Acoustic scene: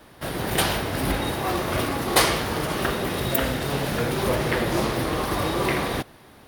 subway station